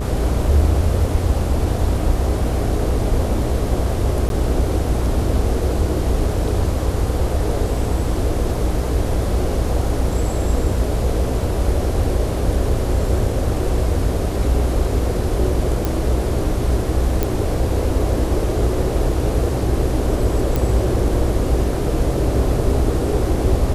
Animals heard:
Cedar Waxwing